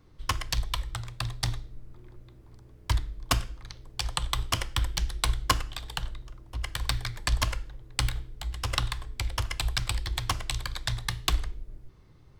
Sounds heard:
computer keyboard, typing, domestic sounds and home sounds